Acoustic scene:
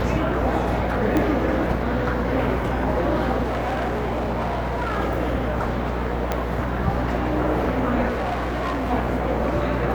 crowded indoor